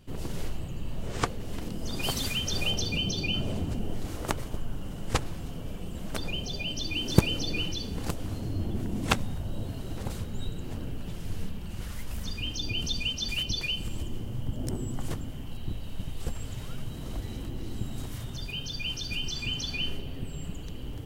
Flag Flapping and Birds 1
Birds and nature ambience throughout recording.